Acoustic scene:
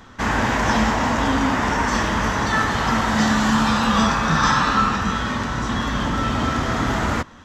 street